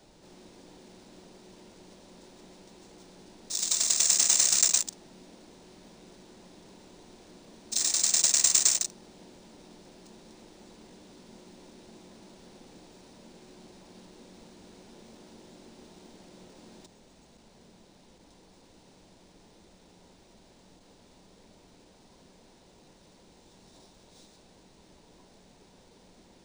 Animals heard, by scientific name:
Chorthippus eisentrauti